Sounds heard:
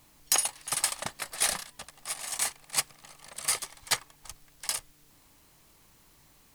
cutlery and silverware, domestic sounds and home sounds